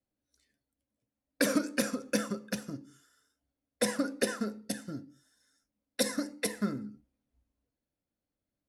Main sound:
cough